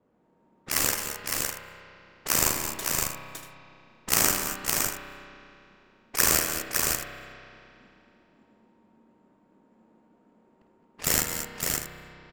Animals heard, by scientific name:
Chorthippus brunneus